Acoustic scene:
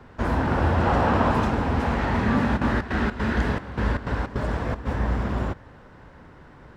residential area